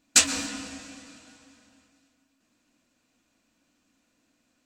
Roto tom with reverb effects processed with cool edit 96.